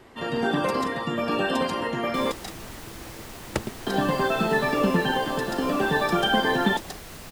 WOF slots6
Casino background noises, slot machine noises, clicking, players laughing and making comments, Wheel of fortune bell,
money, field-recording, spinning-wheel, slot, clicking, machine, jack-pot, casino